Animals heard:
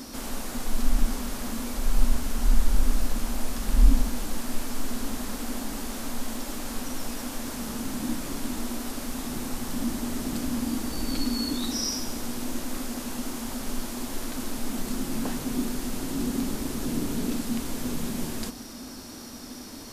Black-throated Green Warbler